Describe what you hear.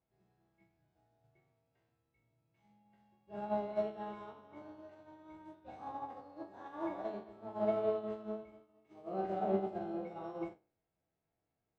Vietnamese Karaoke
10am somewhere in Vietnam. A male voice singing really off-key karaoke, probably a love song.
10am, courtyard, dirty, field, house, karaoke, live, lo-fi, love, midi, off-key, patio, punk, recording, singer, singing, vietnam, vietnamese, worst